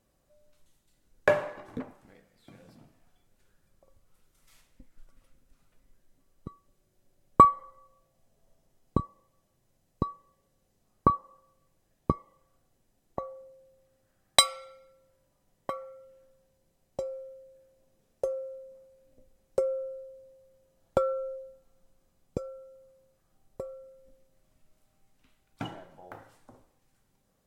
glass hit bowls
This is a glass bowl being tapped, scrapped, and hit.
Bell, Hit, Dong, Bowl, Boing, Ding, Scrap, Donk, Tap